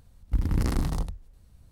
The sound of scratching my couch.
scratching, Sound-Design